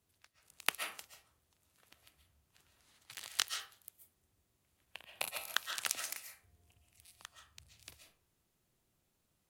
snow ice crackle gore break bone
Recording some cracking ice i stepped on.